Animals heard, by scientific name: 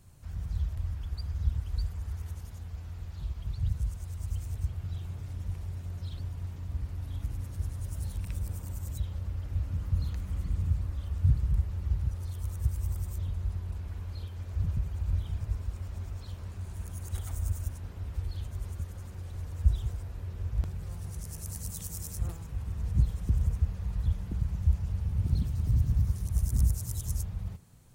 Pseudochorthippus parallelus